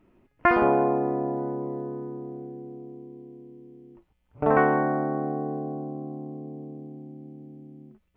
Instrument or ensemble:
electric guitar